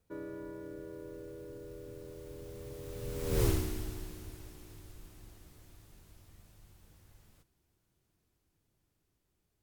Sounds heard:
acoustic guitar, strum, guitar, plucked string instrument, musical instrument, music